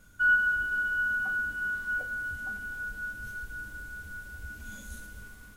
a multisample pack of piano strings played with a finger
fingered, multi, piano, strings